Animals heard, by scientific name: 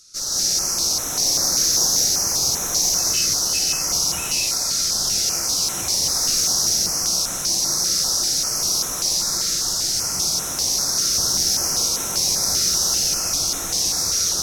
Magicicada cassini